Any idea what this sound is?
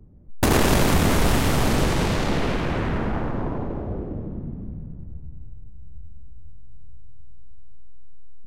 spaceship explosion7
made with vst intrument albino
fx, explosion, futuristic, fighting, rumble, atmosphere, noise, sound-design, gun, energy, blast, spaceship, torpedo, laser, fire, shooting, soldier, space, weapon, impact, war, future, shooter, military